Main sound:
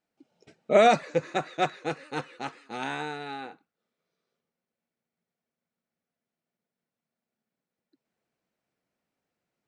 laughter